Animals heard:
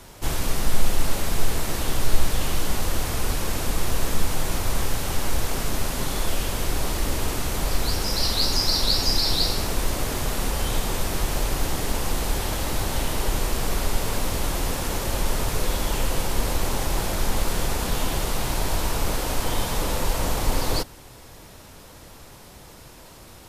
Common Yellowthroat